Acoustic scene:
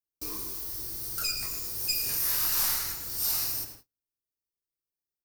elevator